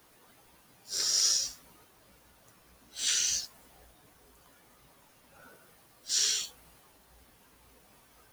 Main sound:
sneeze